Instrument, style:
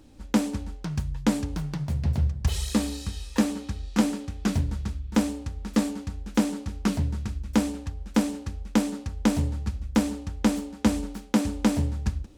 drum kit, rock